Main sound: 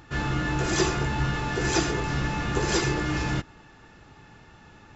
slide rail